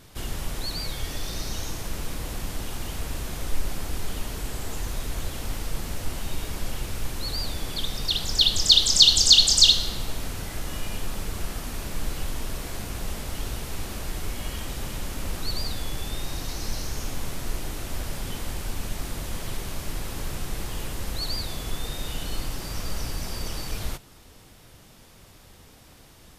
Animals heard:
Black-capped Chickadee, Black-throated Blue Warbler, Eastern Wood pewee, Ovenbird, Red-eyed Vireo, Wood Thrush, Yellow-rumped Warbler